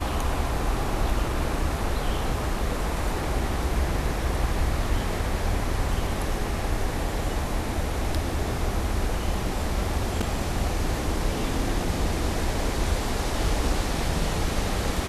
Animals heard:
Red-eyed Vireo